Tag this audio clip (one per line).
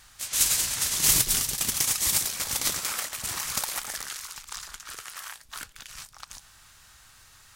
aluminium-film
metalic
noise